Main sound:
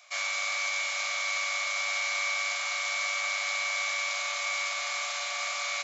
pump